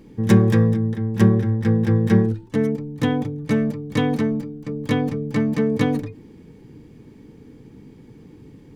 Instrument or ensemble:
acoustic guitar